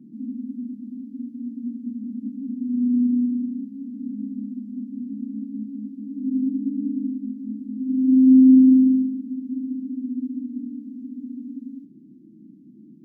Spacesound for the quit hour.